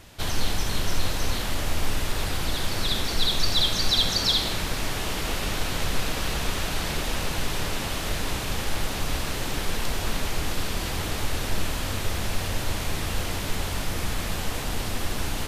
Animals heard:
Ovenbird